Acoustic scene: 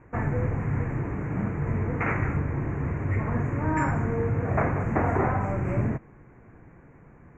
restaurant